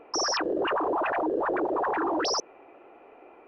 Another sound test rendering from vst host running audio synth freeware. Forget which one. Makes the trendy random but monotonous sounds the kids love.